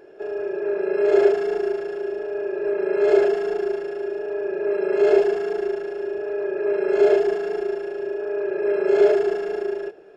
Oscillating electronic machine
Hand created from synths and layering. Enjoy!
alert, alien, electronic, machine, sci-fi, signal, sound-design